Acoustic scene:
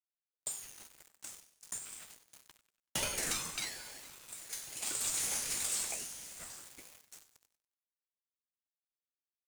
kitchen